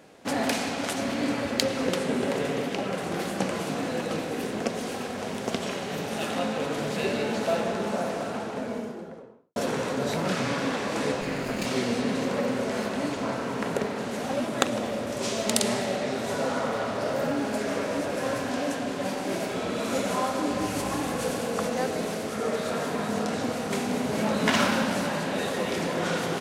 21 08 08-15 00-Museo de Arte comtemporaneo
We’re at the entry hall of the Museum. A very spectacular room, very wide and plenty of people. We hear voices of people talking, almost dissolved by the very much reverberated murmurs of the rest of the crew at the hall. When not talking, the sounds of the visitors walking fulfill the soundscape. There’s some kind of religious solemnity at the place: no louder voices could be heard, no irregular walks, not even a hit breaking the harmony… Nothing. Everything is perfectly combined at the sound side of the experience, so, art and beauty, could also be heard.